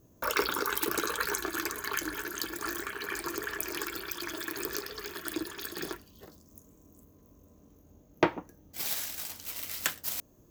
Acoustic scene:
kitchen